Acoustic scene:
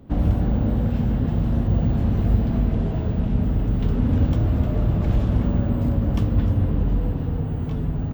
bus